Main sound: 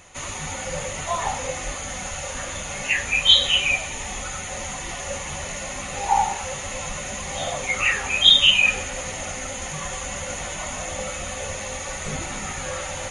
bird chirp